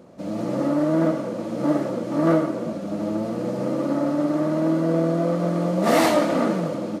Maserati GranTurismo S, V8 engine starting, revving and idling.
start, GranTurismo, motor